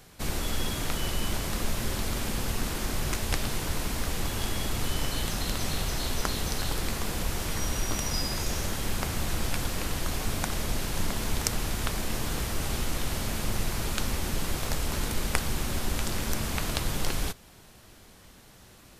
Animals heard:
Black-capped Chickadee, Black-throated Green Warbler, Ovenbird